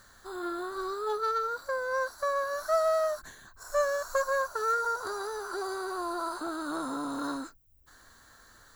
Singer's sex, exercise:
female, scales